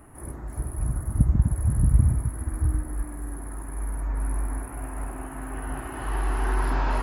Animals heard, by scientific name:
Tettigonia viridissima